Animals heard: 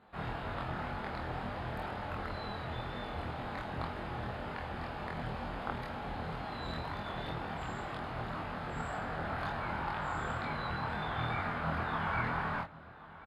Black-capped Chickadee, Brown Creeper, Northern Cardinal